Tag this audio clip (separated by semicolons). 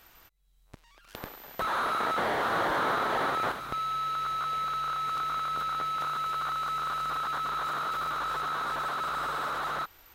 electromagnetic; abstract; soundscape; field-recording; noise